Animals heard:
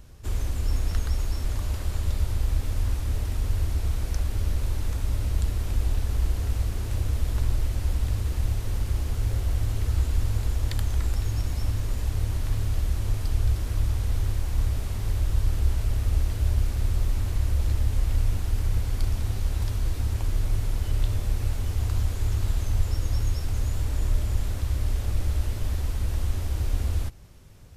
Black-and-white Warbler